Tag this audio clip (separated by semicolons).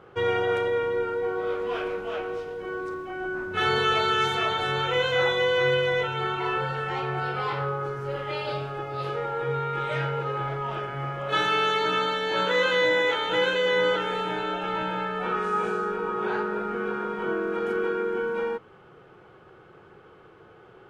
ambience; auditorium; Moscow; Moscow-Mayakovsky-Academic-theatre; musicians; music-rehearsal; people; Russia; Russian; theatre; theatre-auditorium